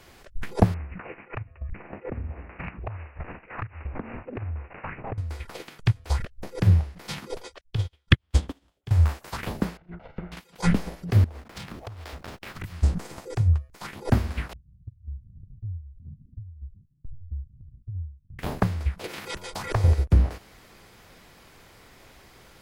80 bpm ATTACK LOOP 2f mastered 16 bit
This is a drumloop at 80 BPM which was created using Cubase SX and the Waldorf Attack VST drumsynth.
I used the acoustic kit preset and modified some of the sounds.
Afterwards I added some compression on some sounds and mangled the
whole loop using the spectumworx plugin. This gave this loop an experimental sound where two different (the most prominent of them being 80 BPM) tempos are mangled together with a resulting lofi sound.
80bpm, disturbed, drumloop, experimental, lofi, spectralised